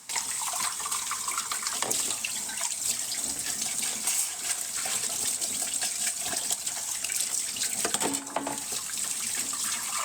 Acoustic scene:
kitchen